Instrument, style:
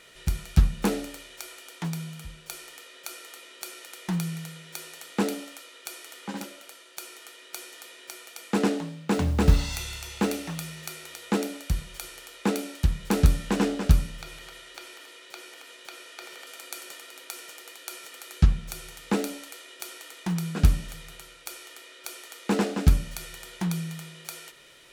drum kit, jazz